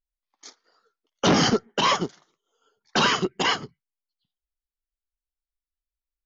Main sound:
cough